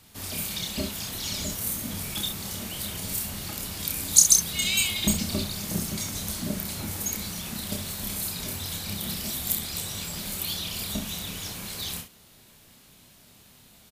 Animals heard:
Red-cheeked Cordonbleu